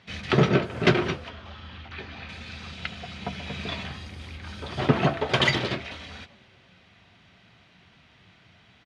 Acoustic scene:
kitchen